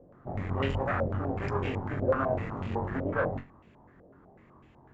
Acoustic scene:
car